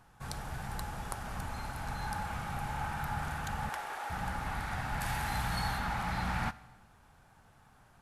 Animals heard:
Blue Jay